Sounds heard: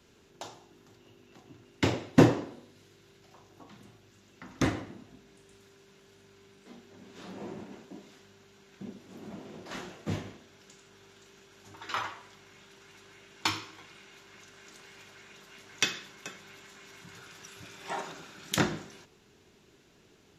cutlery dishes, wardrobe drawer open close